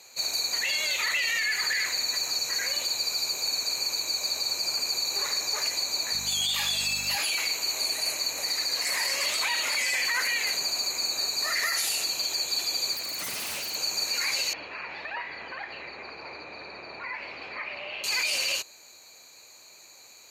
Flying Fox 1
A colony of Flying Foxes jostle for position one night, in the trees at Palm Cove (Queensland, Australia). Pteropus conspicillatus also known as the Spectacled Fruit Bat, lives in Australia's north-eastern west regions of Queensland. It is also found in New Guinea and nearby islands.
Recording chain: Panasonic WM61-A home made binaural mics - Edirol R09HR recorder.